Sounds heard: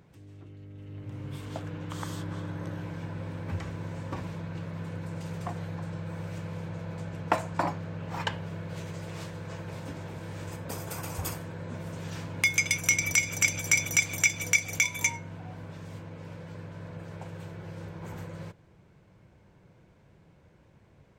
cutlery dishes, microwave, phone ringing, wardrobe drawer open close